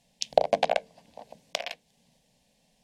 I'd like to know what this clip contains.
wood impact 16
A series of sounds made by dropping small pieces of wood.
impact, crash, drop, wooden, wood, hit, block